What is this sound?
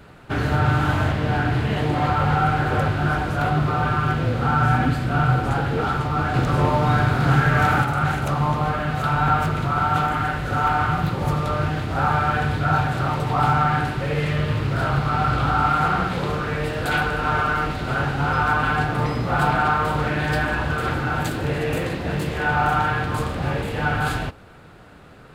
SEA 3 Thailand, Bangkok, Wat Bowonniwet buddhist Temple, Chants from Loudspeakers (binaural)
Buddhist chants (from loudspeakers) in Temple Wat Bowonniwet in Bangkok/Thailand
City ambience at background, Workers passing at 3m05s,
binaural recording
Date / Time: 2016, Dec. 30 / 16h54m